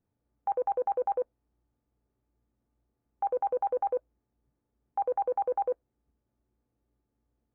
digital phone ring bip
Digital phone ring